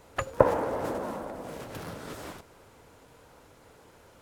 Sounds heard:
gunshot and gunfire, explosion